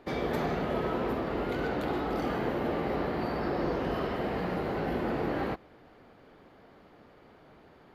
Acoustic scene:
crowded indoor